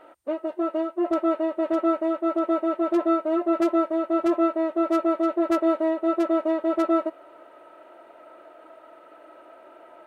Different examples of a samba batucada instrument, making typical sqeaking sounds. Marantz PMD 671, OKM binaural or Vivanco EM35.
brazil, drum, groove, pattern, percussion, rhythm, samba